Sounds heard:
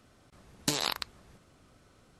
fart